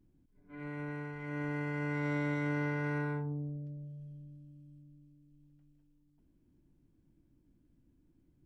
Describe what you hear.
Part of the Good-sounds dataset of monophonic instrumental sounds.
instrument::cello
note::D
octave::3
midi note::38
good-sounds-id::376
dynamic_level::mf
Recorded for experimental purposes